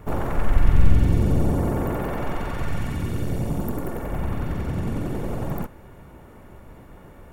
Noise Garden 25
1.This sample is part of the "Noise Garden" sample pack. 2 minutes of pure ambient droning noisescape. Strange weird noises and sweeps.
drone, effect, electronic, noise, reaktor, soundscape